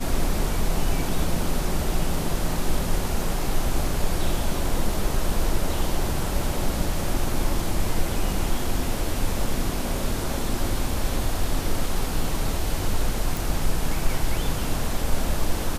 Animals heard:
Blue-headed Vireo, Swainson's Thrush